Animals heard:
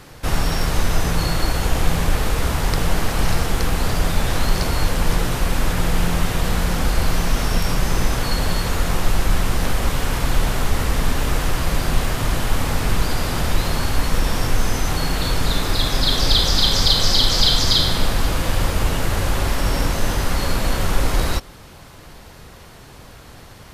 Black-throated Green Warbler, Eastern Wood pewee, Ovenbird, Winter Wren